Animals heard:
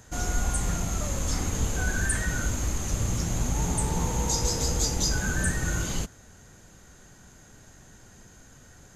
Long-tailed Manakin, Rufous-capped Warbler